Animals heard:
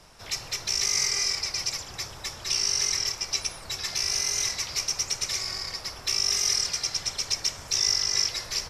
Helmeted Guineafowl